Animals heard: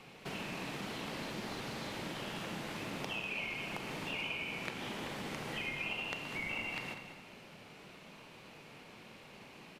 American Robin, Ovenbird, Red-eyed Vireo